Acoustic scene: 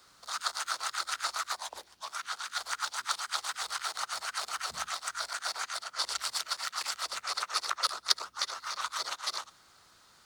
restroom